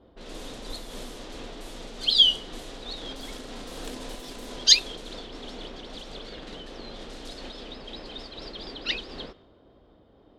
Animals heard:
Hawaii Amakihi